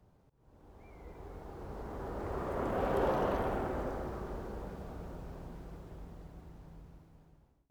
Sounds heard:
bicycle, vehicle